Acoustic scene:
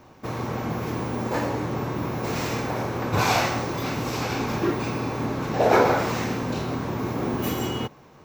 cafe